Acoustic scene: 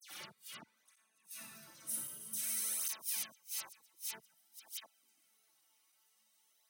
kitchen